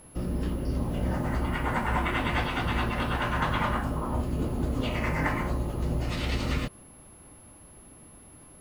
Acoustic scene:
restroom